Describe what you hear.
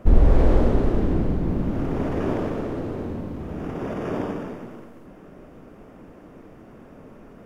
A sound of when something stomps the ground hard.